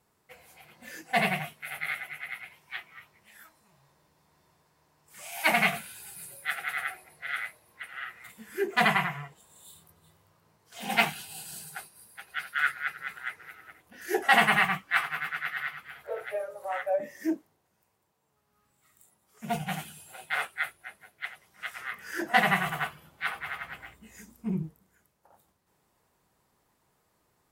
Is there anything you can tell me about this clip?
Horrifying Laughing
One of the most haunting sounds that I have ever captured. I got on the bus one day and didn't notice anyone on there when I sat down, and then a few moments later, I started hearing this sound. I was confused as to what to do. Do I turn around and look at this laugh-er in the face? What would a person laughing like this do to me if I looked at them? How could a person even laugh like this? It doesn't sound physically possible. As more and more people got on the bus, I saw nobody looking in his direction either. Am I maybe imagining this sound? IS THERE A TINY MANY LAUGHING IN MY HEAD?
Upon leaving the bus, I looked back and couldn't tell who must have made the sound, but regardless, it still literally shakes me a bit hearing this audio.
Recorded with an Android phone and edited in Audacity